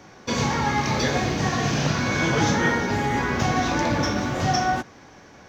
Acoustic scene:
crowded indoor